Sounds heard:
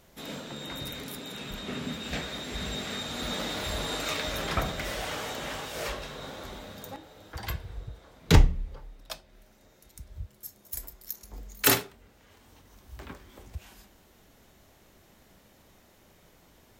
door open close, footsteps, keychain, light switch, vacuum cleaner